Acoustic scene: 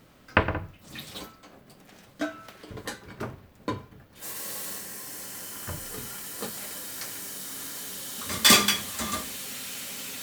kitchen